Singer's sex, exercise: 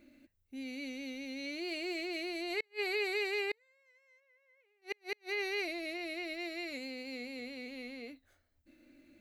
female, arpeggios